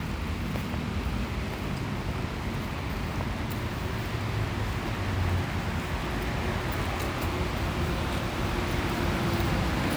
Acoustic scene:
street